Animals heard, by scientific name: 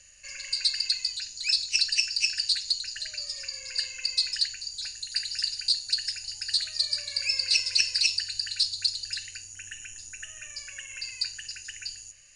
Dendropsophus minutus, Dendropsophus nanus, Leptodactylus podicipinus, Physalaemus albonotatus